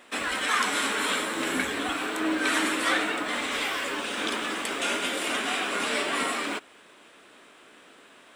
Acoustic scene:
restaurant